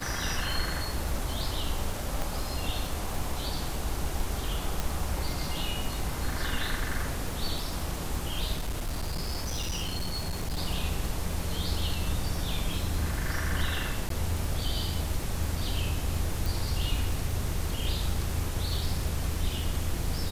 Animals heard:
Black-throated Green Warbler, Hairy Woodpecker, Hermit Thrush, Red-eyed Vireo